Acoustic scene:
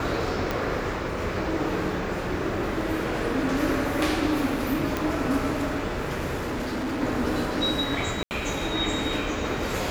subway station